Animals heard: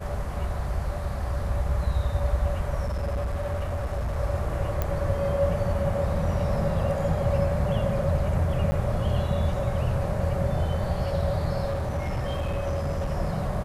American Robin, Common Yellowthroat, Red-winged Blackbird, Wood Thrush